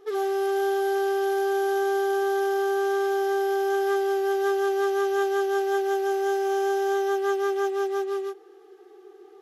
Flute Dizi C 067 G5
Flute Dizi C all notes + pitched semitones
C, Dizi